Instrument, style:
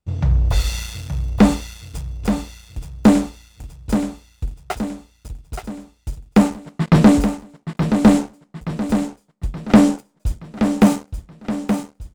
drum kit, blues